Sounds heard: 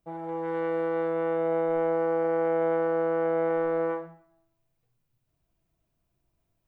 brass instrument, musical instrument, music